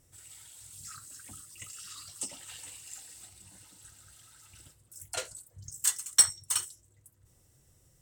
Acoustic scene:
kitchen